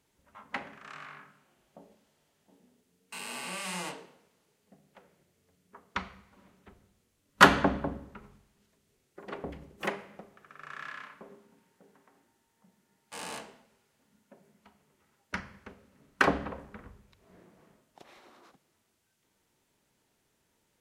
Room door open and close
The sound of a traditional house/rooms door. Its made of wood and not at all big or heavy.
creak, door, house, room, wooden